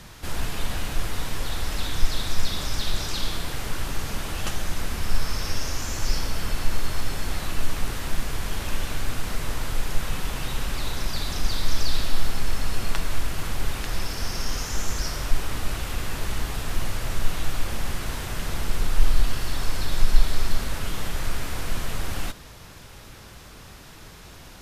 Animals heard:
Dark-eyed Junco, Northern Parula, Ovenbird